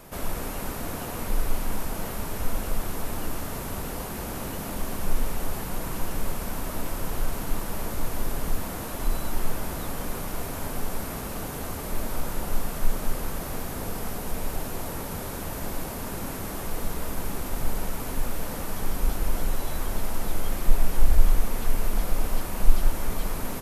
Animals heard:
White-crowned Sparrow